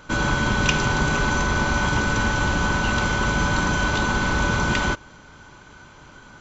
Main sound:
pump